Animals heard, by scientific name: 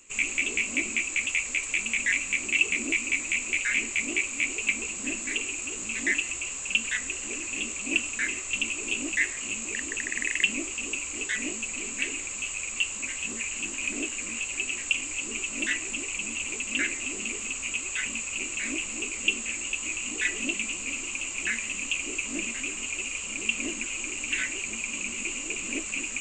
Boana bischoffi, Leptodactylus latrans, Sphaenorhynchus surdus